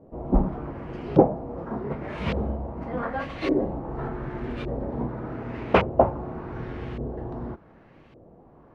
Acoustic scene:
cafe